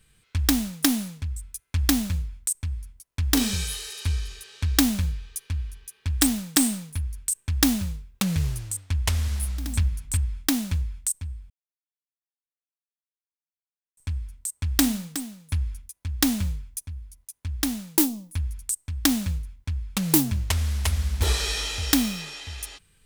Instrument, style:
drum kit, neworleans